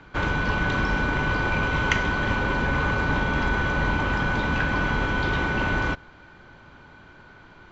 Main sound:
pump